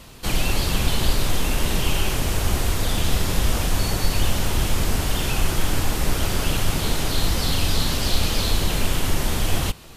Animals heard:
Black-throated Green Warbler, Ovenbird, Red-eyed Vireo